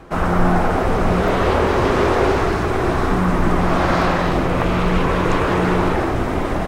ZOOM0002 Tr1
Stroll down the street
leaves, Stroll